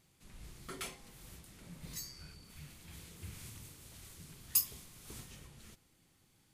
Albergue Municipal de Portomarín, 5:45AM
31/7/2011 - Second day
Peregrinos waking up and preparing silently before starting another walking day. This is another quite typical sound of Camino de Santiago. People is waking up quite early (while you still try to sleep) and making all kind of soft noises with plastic bags, zips...
This recording was made with a Zoom H4n.